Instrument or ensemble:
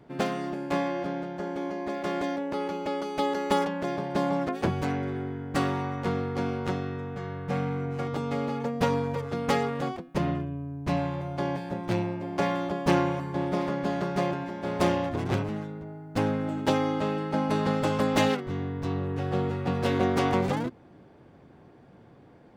acoustic guitar